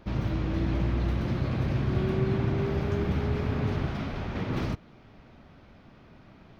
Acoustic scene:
bus